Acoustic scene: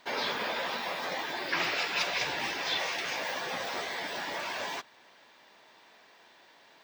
park